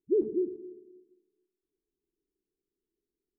Synthesized cuckoo sound